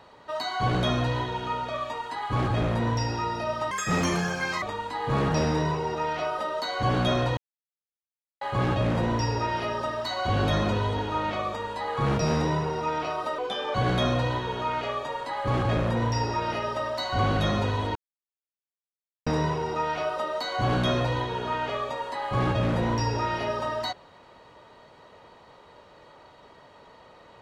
A choir sound with alt rock elements and orchestral elements in my bands new ep titled "virus"
Alt, Choir, Rock